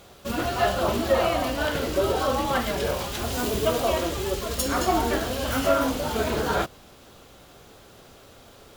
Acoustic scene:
restaurant